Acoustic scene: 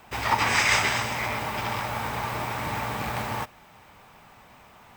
elevator